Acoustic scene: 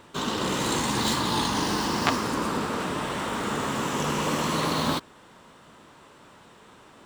street